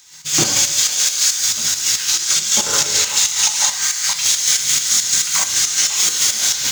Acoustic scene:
kitchen